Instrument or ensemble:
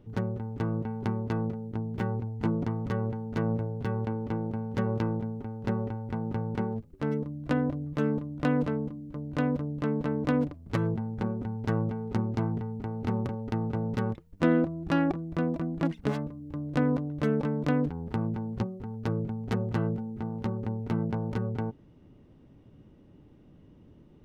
acoustic guitar